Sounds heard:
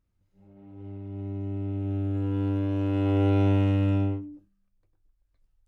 bowed string instrument, musical instrument, music